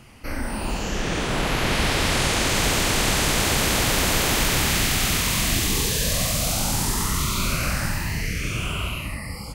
burning static
A few thick gradiented lines in the spectrogram as well as a lot of little dots, which made a sort of gritty sound at the same time as what I can only describe as a distorted welding sound.
VirtualANS, sci-fi, electronic